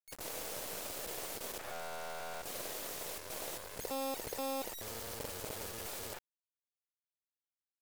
Glitch sound from RAW PDF
A raw PDF file loaded into audacity, giving a nice glitch sound
digital, electronic, glitch, noise, sound-design